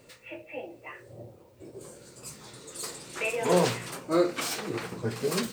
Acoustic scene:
elevator